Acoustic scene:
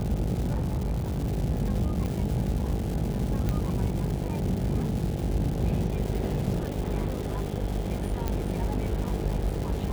subway